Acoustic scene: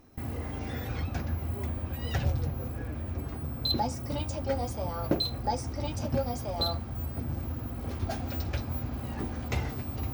bus